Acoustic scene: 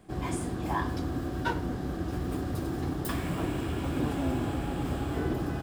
subway